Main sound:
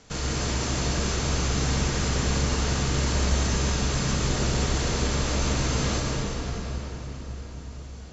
fan